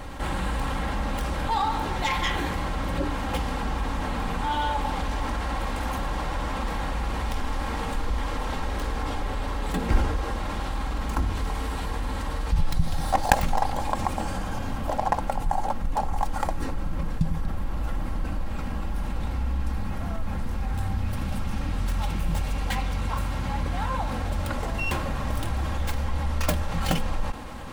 Me pissing away my entire net worth at the gas station (or duel pump, or petrol flat, depending where you are). I waited patiently for the bimbettes to stop chirping about nonsense but caught enough of them in the beginning. Forgot to put the fuel cap back on too, damn I thought this crap was easy.
automotive, car, gas-station